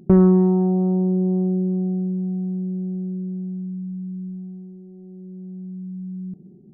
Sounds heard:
bass guitar, guitar, plucked string instrument, musical instrument, music